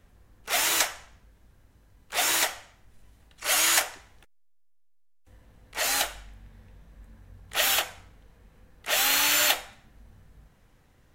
Hitachi DS12DVF3 power screwdriver. Driving fordward and backwards. Shoert drives. Recorded with Zoom H4 handy recorder.
electric, power-tool, skrewdriver